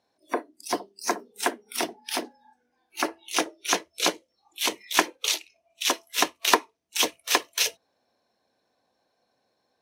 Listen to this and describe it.
Cắt Hành Lá
Sound cut onion leaf use knife. Record use Sharp smart phone AndiodOne. 2020.01.29 09:30.
onion, knife